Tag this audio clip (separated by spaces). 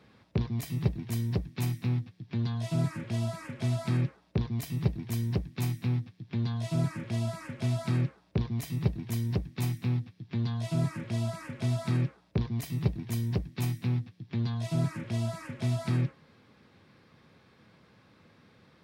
beat bass velocity busy